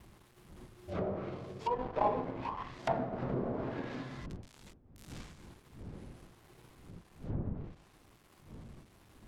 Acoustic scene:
elevator